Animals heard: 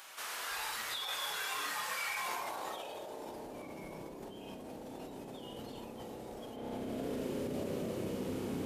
American Robin, Blue-headed Vireo